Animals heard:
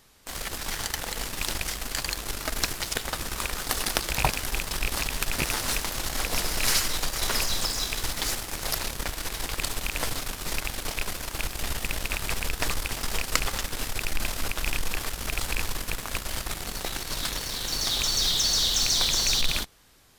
Ovenbird